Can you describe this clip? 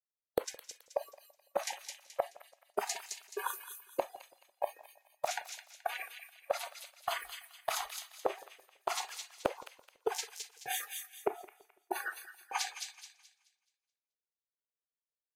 Footsteps In Squeaky Shoes
Footsteps recorded by TASCAM DR-100; edited in Sound Forge.
footstep, squeaky, shoe